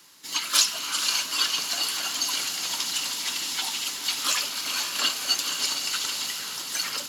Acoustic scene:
kitchen